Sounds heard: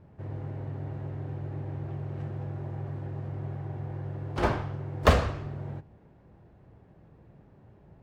microwave, window open close